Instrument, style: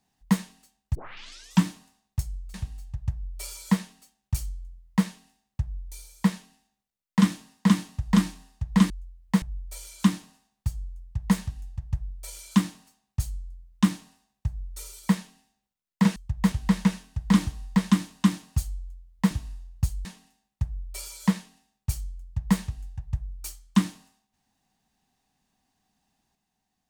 drum kit, funk